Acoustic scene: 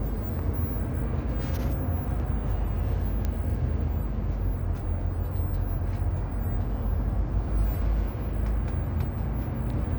bus